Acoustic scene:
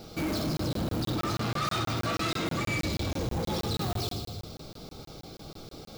residential area